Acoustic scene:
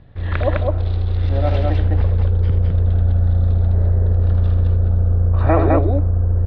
car